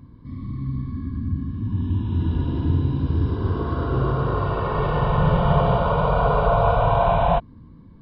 Good old unearthly roar to scare the hell out of someone.
roar, scary, unearthly